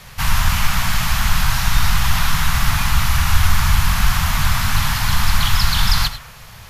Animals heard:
Ovenbird